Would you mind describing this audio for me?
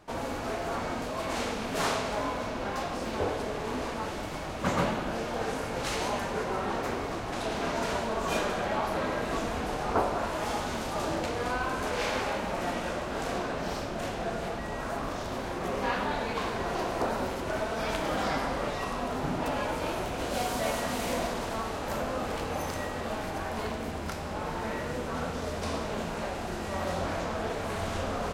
airport Zurich terminal lounge medium crowd heavy echo more movement and conversations and cleaning